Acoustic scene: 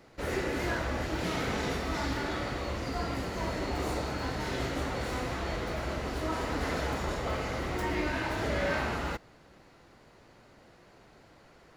restaurant